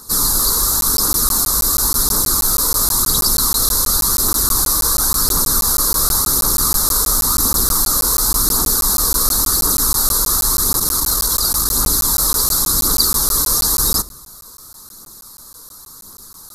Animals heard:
Yellow-fronted Canary